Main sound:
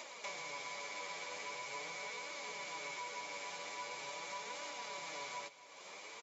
pump